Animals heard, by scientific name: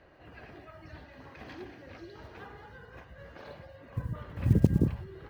Tettigettalna mariae